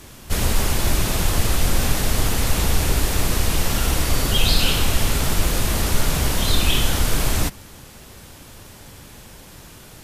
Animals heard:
Red-eyed Vireo